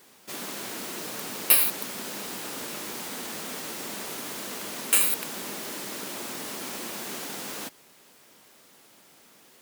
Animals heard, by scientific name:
Isophya modestior